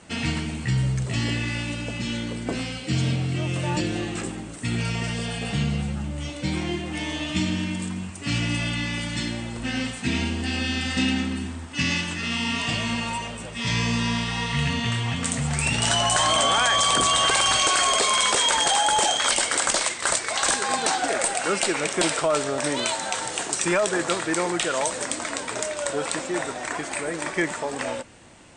Three Saxophones at a Romanian festival
Recorded at a Romanian Spring Festival in Lilburn, Georgia.